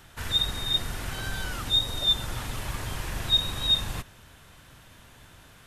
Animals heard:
Red-backed Scrub-Robin